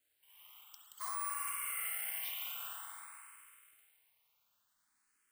Yawn exclaiming (in Spanish): "ay, señor..."
I was going to record something, but that happened. I was going to not upload this one, because I perceive myself more dumb than yawning... But it may be useful for someone 🤷‍♂️ Comment if that's your case
bored, sleep, sleepy, tired, yawn